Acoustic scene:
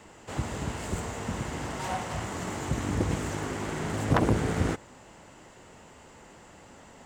street